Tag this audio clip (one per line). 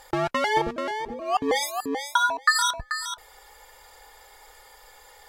acid
alesis
ambient
base
bass
beats
chords
electro
glitch
idm
kat
leftfield
micron
small
synth
thumb